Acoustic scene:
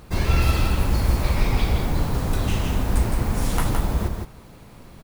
park